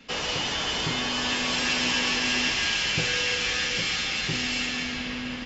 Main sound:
slide rail